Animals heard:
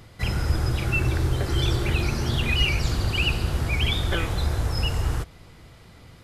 American Crow, American Robin, Common Yellowthroat, Eastern Towhee